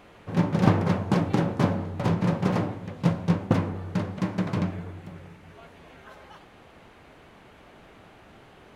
batucada close distance barcelona 11 setembre crowd people on background